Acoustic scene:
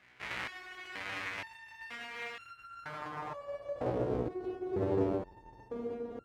car